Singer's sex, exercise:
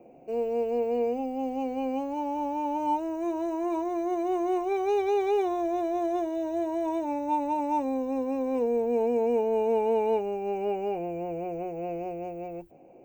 male, scales